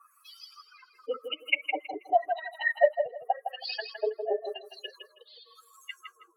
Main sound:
laughter